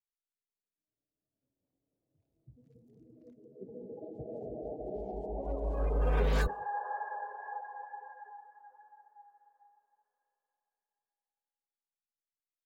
The soundtrack to the titular message that plays before a movie.
Created using sampling and granular synthesis.
cinematic, film, composite, movie, buildup, melodic, experimental, soundscape